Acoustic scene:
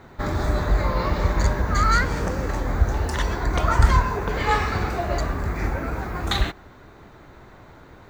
park